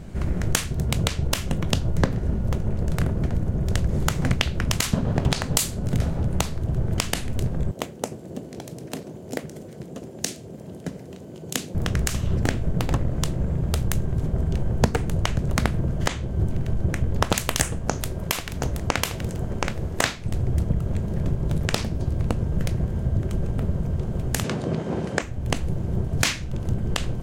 Another recording of our fireplace. AT3031 microphones into FR-2LE (Oade) recorder.
field-recording, fire, fireplace, flames